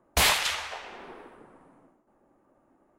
Centerfire Rifle Gun Shot 02
Centerfire rifle gun shot!
If you enjoyed the sound, please STAR, COMMENT, SPREAD THE WORD!🗣 It really helps!
attack, centerfire, fire, firing, game, gun, hunt, rifle, shot, sniper, sniper-rifle, target, trenches, warfare, weapon